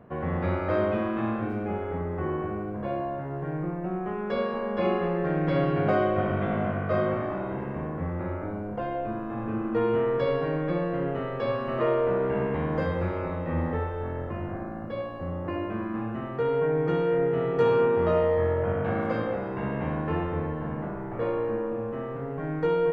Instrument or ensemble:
solo piano